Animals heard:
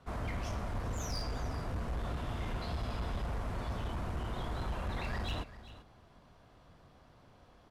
Gray Catbird, Red-winged Blackbird